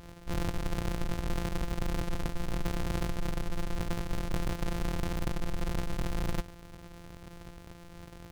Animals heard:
Yellow-rumped Warbler